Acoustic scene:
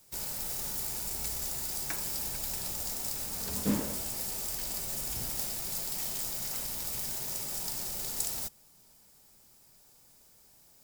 restaurant